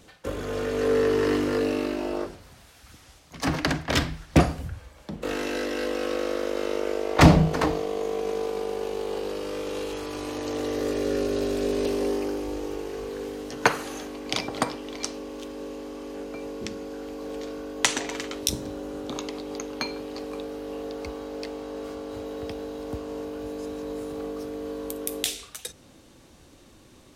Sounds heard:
coffee machine, cutlery dishes, window open close